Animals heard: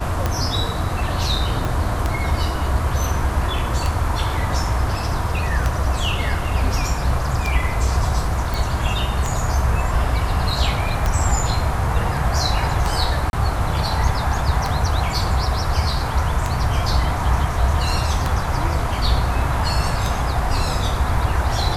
American Goldfinch, Gray Catbird